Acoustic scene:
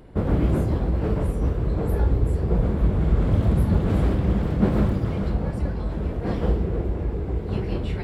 subway